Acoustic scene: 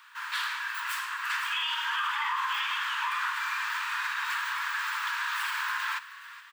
subway station